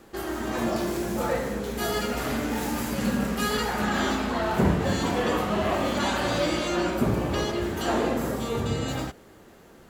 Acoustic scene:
cafe